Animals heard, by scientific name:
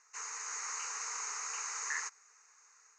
Boana bischoffi